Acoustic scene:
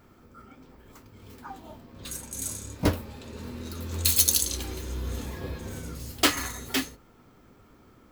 kitchen